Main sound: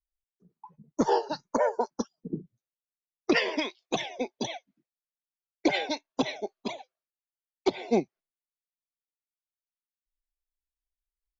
cough